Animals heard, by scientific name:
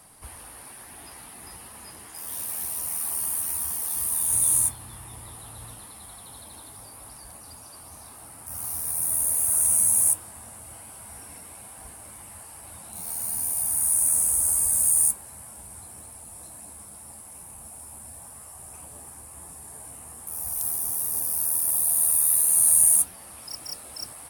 Okanagana rimosa